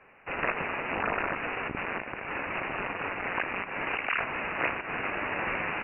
SDR Recording 002
Recorded radio scanning noise.
abstract, ambient, digital, electric, electronic, freaky, noise, radio, scane, sci-fi, space